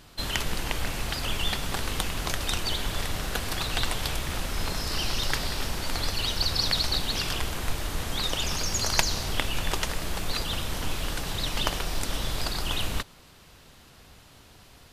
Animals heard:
Chestnut-sided Warbler, Red-eyed Vireo